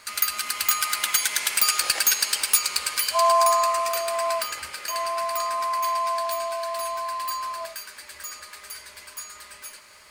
"Talking Silver Rail Express" toy train circa 1991 recorded with Blue Snowflake USB microphone and MacBook using Audacity. Length is about 1 minute.